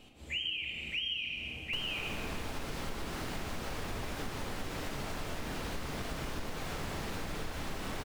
Nuthatch tells the whole forest who's boss. Nuthatch Singing A most beautiful song